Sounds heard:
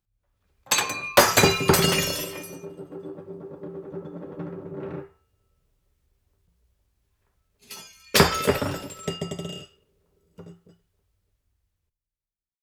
shatter, glass